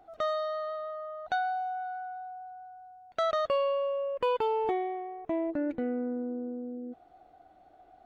guitar melody 8
Improvised samples from home session..
fusion, acid, jazz, funk, pattern, lines, guitar, apstract, groovie, licks, jazzy